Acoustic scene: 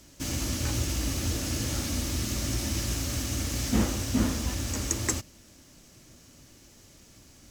crowded indoor